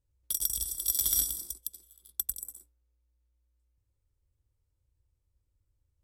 jingle bowl
Dropping some small metal pieces into a glass bowl. Recorded with a Cold Gold contact mic into a Zoom H4.
drop, noise, contact, glass, jingle, metal